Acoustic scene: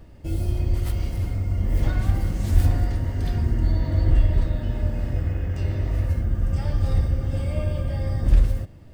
car